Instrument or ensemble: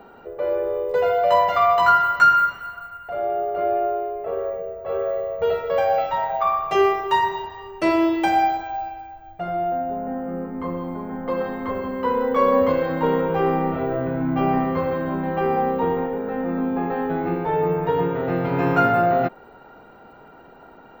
solo piano